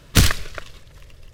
A sample that was made completely by accident. I was recording outside my local park and trying to capture the bird calls (with a semi-successful effort - too much motorway noise is a bit of a bummer) one morning and aimed my Uchó Pro at the ground as I stood on a sludgey leaves and wet sticks with the input too high - overdriving it but also somehow making a gore sound effect. When I imported it to REAPER, time-shifting it - I spotted the unique flavor of crunchiness and wetness it gave.